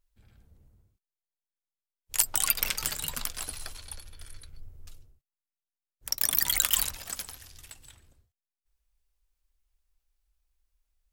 ICICLES breaking series
Series of breaking small icicles from a ledge, falling onto a hard surface. NTG-3, Rode Blimp, Sound Devices 702T.
break, ice, shatter, tinkle, winter, icicle, cold